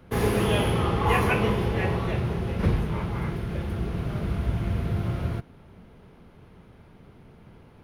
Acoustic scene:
subway